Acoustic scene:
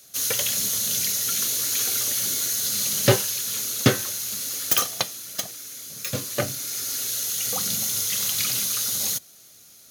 kitchen